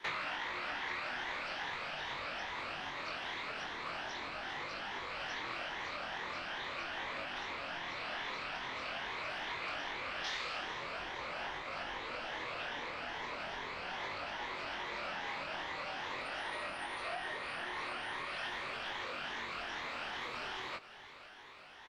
traffic medium morning activity dense noisy throaty mopeds Old Medina Casablanca, Morocco MS
activity, Casablanca, dense, Medina, medium, mopeds, morning, Morocco, noisy, Old, throaty, traffic